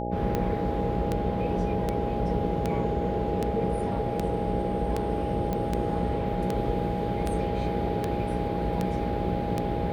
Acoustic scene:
subway